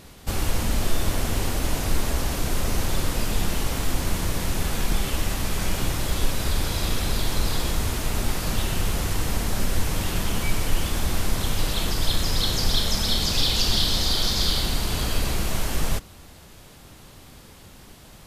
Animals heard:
Ovenbird, Pine Warbler, Red-eyed Vireo